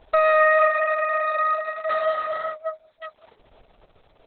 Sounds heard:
wind instrument and woodwind instrument, musical instrument, music